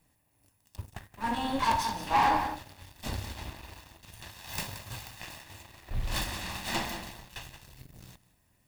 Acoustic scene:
elevator